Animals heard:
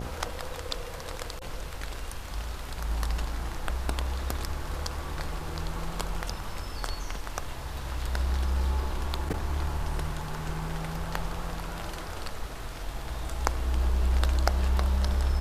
Black-throated Green Warbler